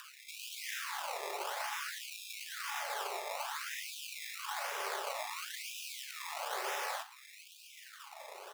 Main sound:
fan